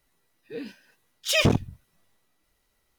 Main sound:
sneeze